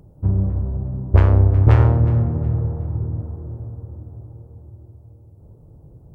drum and bass synth loop dnb 170 BPM key C